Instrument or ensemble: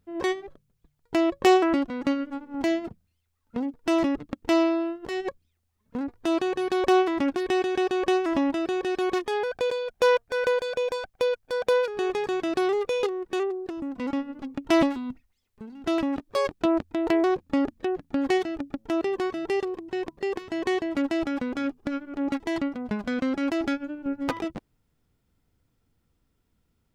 acoustic guitar